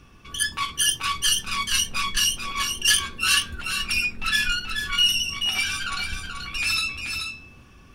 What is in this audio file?
Sonido de robot viejo y destartalado andando.
Solo para carcaza, no motor.
24-48